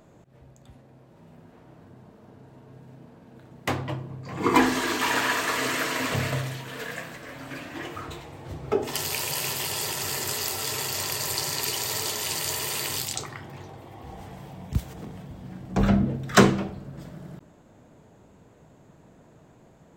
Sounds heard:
door open close, running water, toilet flushing